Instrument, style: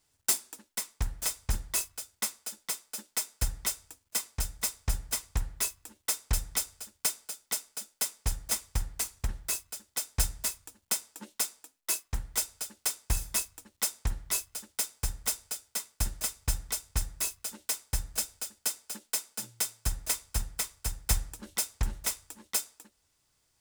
drum kit, neworleans